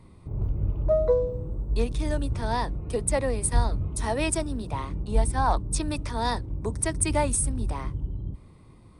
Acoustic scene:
car